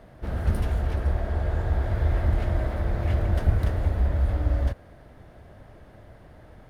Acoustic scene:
bus